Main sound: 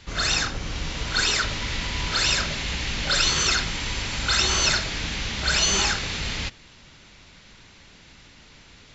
slide rail